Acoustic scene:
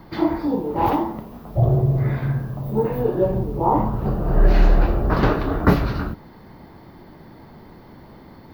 elevator